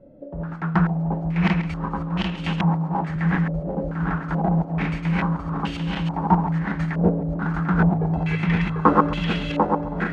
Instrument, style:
drum kit, latin